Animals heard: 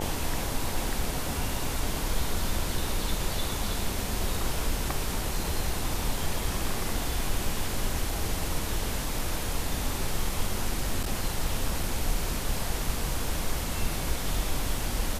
Ovenbird